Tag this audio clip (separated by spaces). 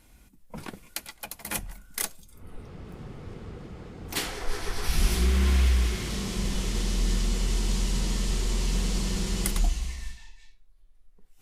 Off On Start